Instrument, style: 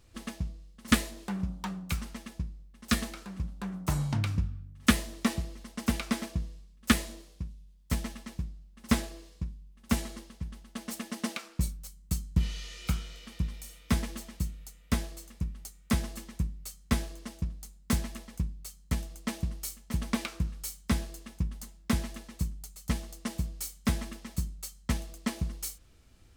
drum kit, dance